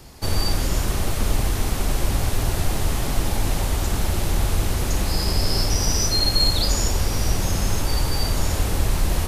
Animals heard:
Black-throated Green Warbler